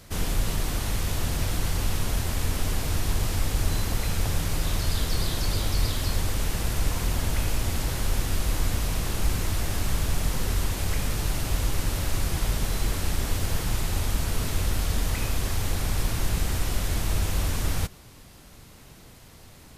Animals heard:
Black-throated Green Warbler, Ovenbird, Swainson's Thrush